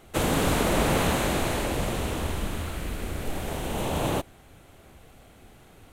At the Beach of Ubatuba in Brasil.
shore, wave, seaside, ocean, binaural, field-recording, coast, coastline, beach, waves, water, sea